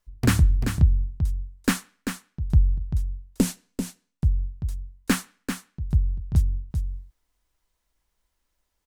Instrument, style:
drum kit, hiphop